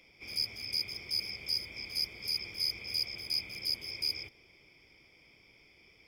sherman 29aug2009tr15
ambient, california, crickets, sherman-island